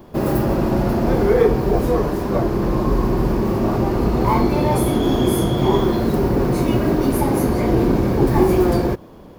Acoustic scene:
subway